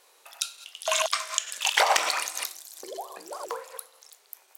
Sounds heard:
splash and splatter, liquid